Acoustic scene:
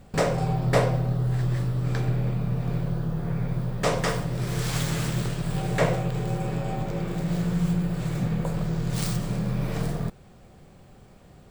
elevator